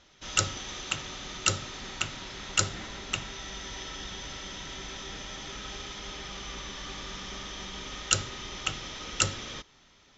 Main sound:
valve